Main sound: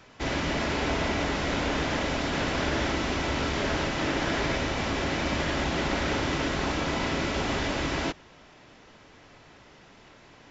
fan